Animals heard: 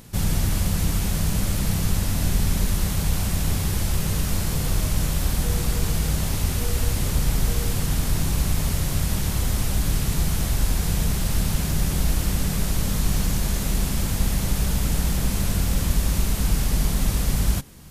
Mourning Dove